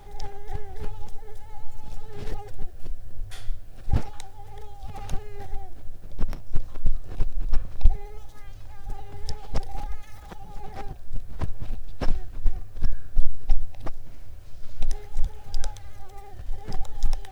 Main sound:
mosquito